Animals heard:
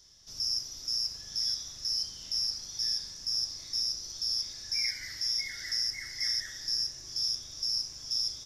Buff-throated Woodcreeper, Dusky-throated Antshrike, Gray Antbird, Ringed Antpipit, unidentified bird